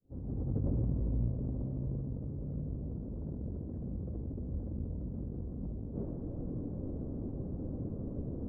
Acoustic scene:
residential area